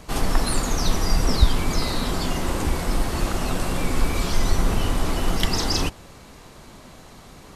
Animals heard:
House Wren, Rufous-collared Sparrow